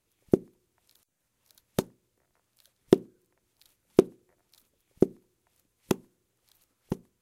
soundscape-IDES-promenade en foret par hayet et aleena
An almost 'natural' sounding composition
made by the pupils of SP3, IDES, Paris, using some of the sounds uploaded by our partner school in Ghent, Belgium.
Ghent, IDES, Paris, sounds